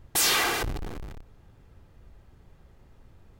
hiss then sizzle
Sounds like a bomb falling quickly, the faintly crackling away.